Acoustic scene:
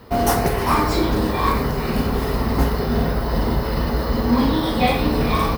elevator